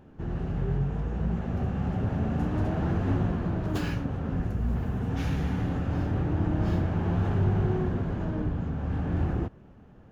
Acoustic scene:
bus